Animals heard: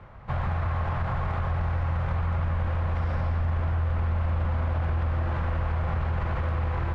Gray Catbird